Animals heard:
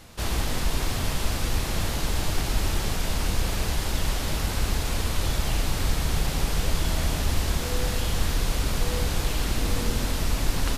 Blue-headed Vireo, Mourning Dove